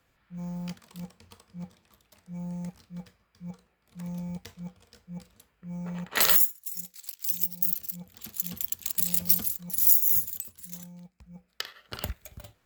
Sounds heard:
keyboard typing, keychain, phone ringing